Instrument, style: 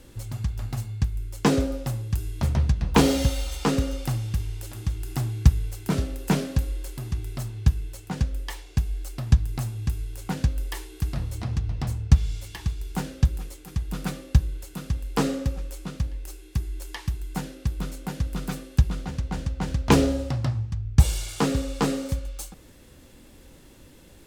drum kit, afrocuban